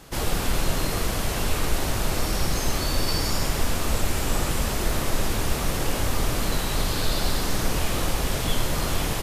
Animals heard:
Black-throated Blue Warbler, Black-throated Green Warbler, Red-eyed Vireo